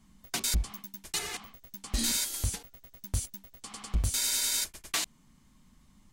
Ancient Kid 2
glitch, core, idm, drums, break